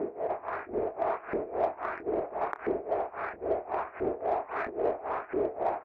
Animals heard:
Hawaii Amakihi